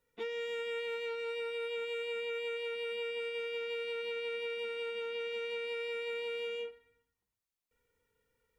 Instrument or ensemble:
viola